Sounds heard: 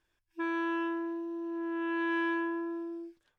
wind instrument and woodwind instrument, musical instrument, music